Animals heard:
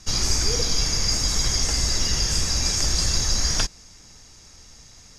Amazonian Motmot, Hauxwell's Thrush